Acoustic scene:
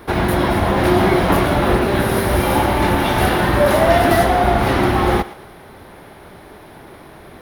crowded indoor